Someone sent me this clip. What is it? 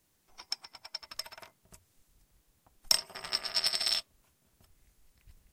Bounce-BottleCapOnWood
metal bottle cap being dropped on hardwood desk
drop, bounce, wood, field-recording, bottlecap, desk